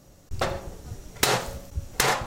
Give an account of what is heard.
Martillon abre tesoros
Al golpear un tesoro este se abrira
Golpe, Martillo, juego, Video